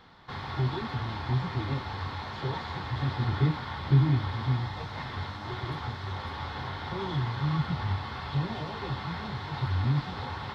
Faint radio broadcast with some signal hiss, captured on an old tube radio with a long antenna.